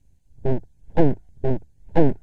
Drink gulp
The sound of someone drinking a drink of some sort.
drinking, gulp, thirsty